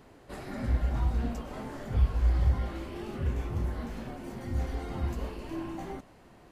MGM Grand Las Vegas
A walk through a crowded MGM Grand Casino in Las Vegas at 2 am on a friday night. This recording begins by the crap tables where a group of lucky gamblers just hit it big. The walking tour continues past rows and rows of slot machines, card tables and finally back outside to valet parking. (Recorded 4/12/08)
casino, las-vegas, field-recording, mgm-grand